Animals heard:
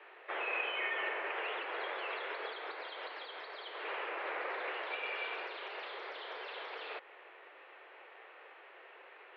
Ovenbird, Scarlet Tanager, Veery, Wood Thrush